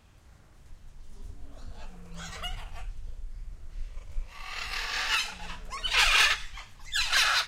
field recording of Montevideo , Uruguay , Zoo Villa Dolores , recorded with a stereo condenser mic , you can hear lions copulating in the background , while peacocks and parrots chatter and squeak.
peacocks, animals, zoo, parrots, field-recording